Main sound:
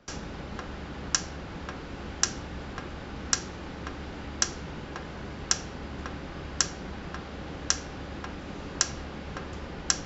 valve